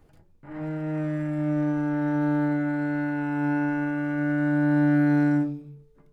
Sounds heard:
bowed string instrument, musical instrument, music